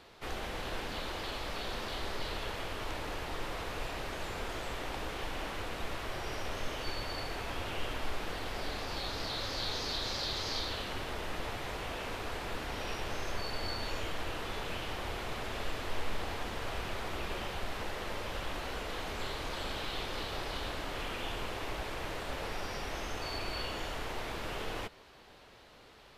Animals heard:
Black-throated Green Warbler, Blackburnian Warbler, Ovenbird